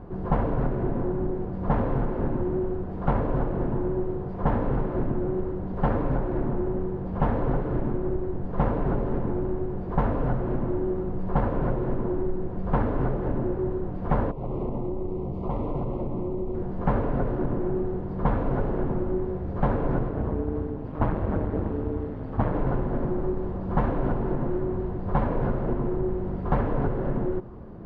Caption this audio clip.
Fra mit vindue
Construction work recorded from my window summer 2006
bang, banging, construction, field-recording, hammering, hangover, industrial, loud, repetitive, trance, work